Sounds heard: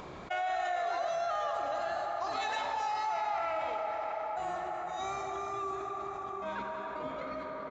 cheering, human group actions